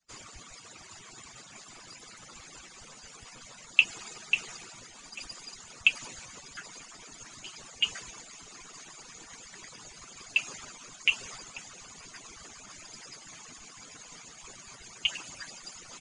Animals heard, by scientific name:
Sphaenorhynchus surdus